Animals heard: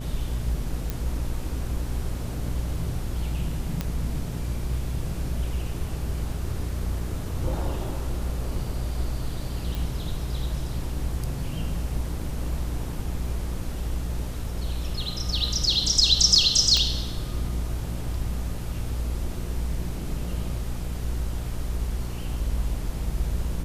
Ovenbird, Pine Warbler, Red-eyed Vireo